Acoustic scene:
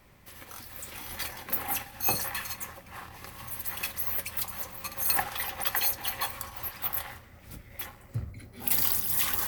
kitchen